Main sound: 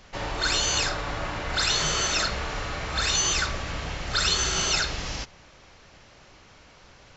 slide rail